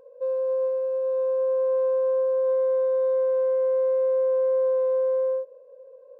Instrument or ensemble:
french horn